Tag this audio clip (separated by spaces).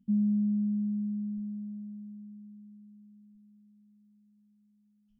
chimes celesta keyboard bell